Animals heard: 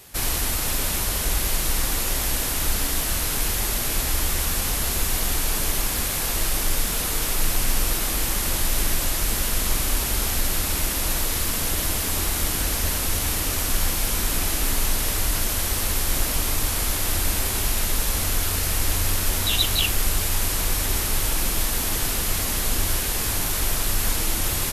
Eurasian Skylark